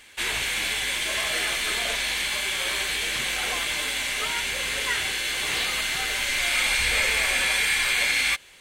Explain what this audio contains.
Ja Loco 10
New Zealand Ja Class Locomotive coming into, stationed at and leaving Hamilton Station. Homeward bound to Auckland (Glennbrook) after a joint day trip to National Park and back. Recorded in very cold conditions with a sony dictaphone, near 10pm NZST.
locomotive, new-zealand, steam-train